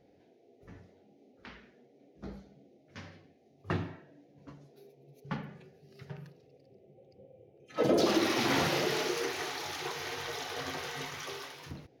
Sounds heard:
footsteps, toilet flushing